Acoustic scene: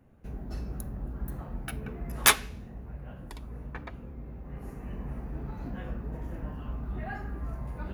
restaurant